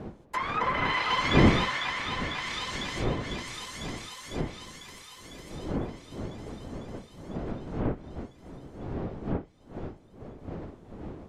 shuniji sweep01
Recorded from Shuniji vst plugin. 2 octave C to C glide (white notes only)
jungle, sweep, Shuniji